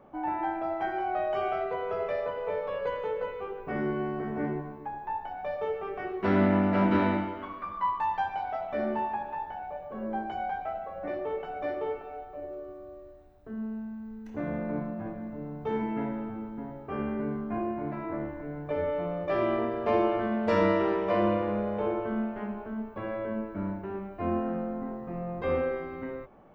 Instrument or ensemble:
solo piano